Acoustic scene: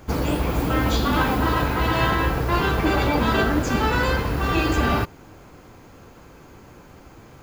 subway station